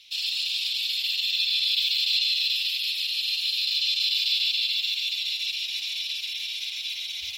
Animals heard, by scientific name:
Henicopsaltria eydouxii